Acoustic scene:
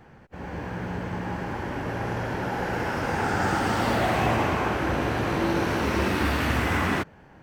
street